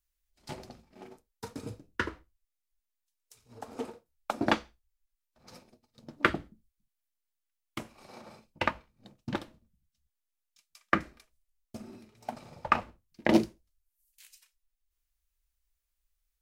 Wooden Chair - pull up a chair fx (lift, scoot, placement)
Pull up a chair and have a seat! A wooden dining room chair was used to lift, scoot, and place on a hard, concrete floor.
Gear: Zoom H6, SSH-6 Shotgun capsule, windscreen.